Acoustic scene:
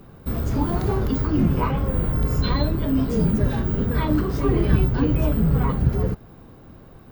bus